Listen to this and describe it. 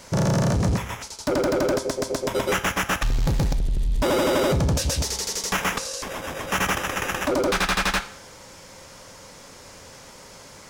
Bend a drumsample of mine!
This is one of my glitch sounds! please tell me what you'll use it for :D
android, art, artificial, bit, command, computer, console, cyborg, databending, droid, drum, error, experiment, failure, game, Glitch, machine, rgb, robot, robotic, space, spaceship, system, virus